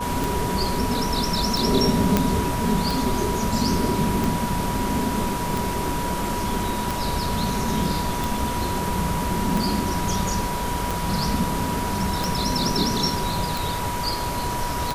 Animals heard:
Dusky Flycatcher, Fox Sparrow, MacGillivray's Warbler, Yellow-rumped Warbler